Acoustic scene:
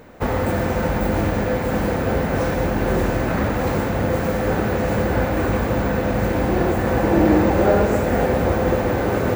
subway station